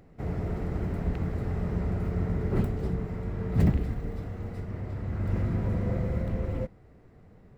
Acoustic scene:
bus